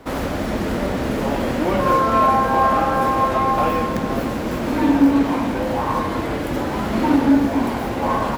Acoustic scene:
subway station